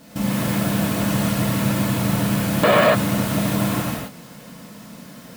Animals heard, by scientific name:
Poecilimon superbus